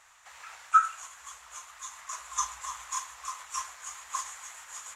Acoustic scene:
restroom